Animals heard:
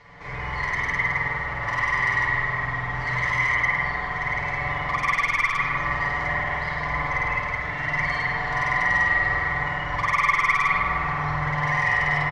Common Yellowthroat, Gray Catbird